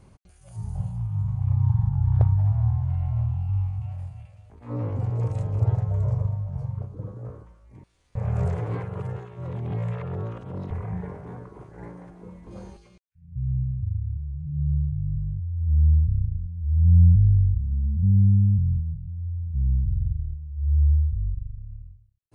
Hungry As a Lion
My poor tummy won't stop grumbling! Oooooouuugh! I need food! My stomach really needs it now, and it has been 235 hours now. But I decided to wait a while longer. I don't know how long I'm going to take this starving moment, but my angry stomach is getting more hungrier as a lion!
belly, borborygmi, borborygmus, females, growl, growling, growls, grumble, grumbles, grumbling, humans, hungry, moan, moaning, moans, recording, roar, roaring, roars, rumble, rumbles, rumbling, sound, soundeffect, sounds, starvation, starving, stomach, tummy